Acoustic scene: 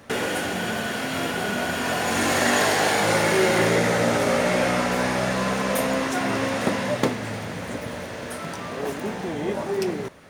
cafe